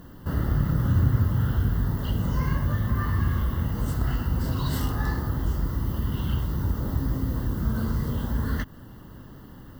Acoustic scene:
residential area